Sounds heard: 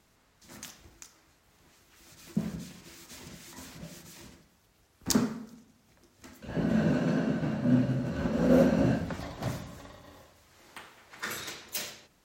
cutlery dishes